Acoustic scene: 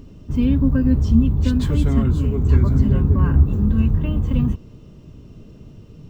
car